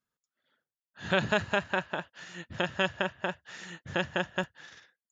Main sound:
laughter